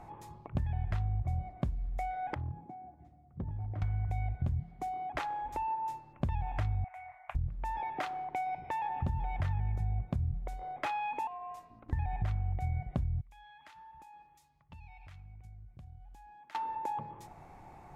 A blingy hip hop beat with drums, base and guitar.